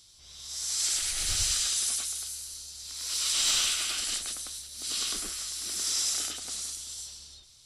snake-like sound done by whistling close to a micro.
beatbox, snake, whistle